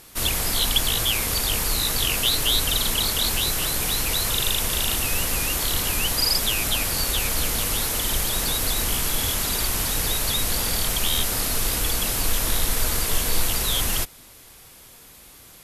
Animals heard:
Eurasian Skylark